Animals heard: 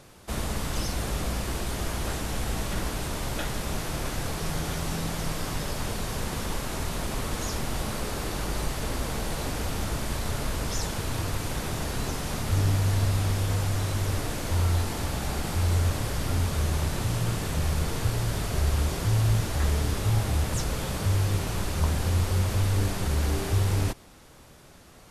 unidentified bird